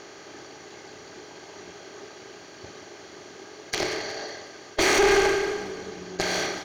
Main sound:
cough